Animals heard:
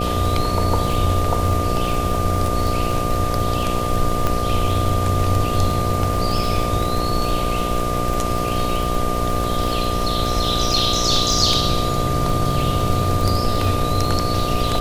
Eastern Wood pewee, Ovenbird, Red-eyed Vireo